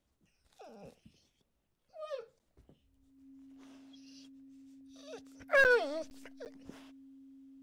Dog Whimper 1
Medium-sized dog whimpering.
dog, pet, sad, whimpering